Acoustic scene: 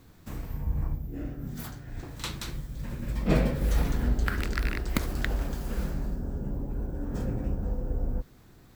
elevator